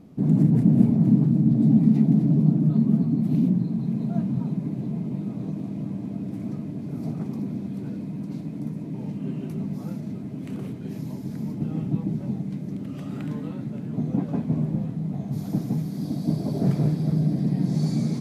Field recording from Norwegian metro, with announcer saying 'doors opening on the left side' in Norwegian.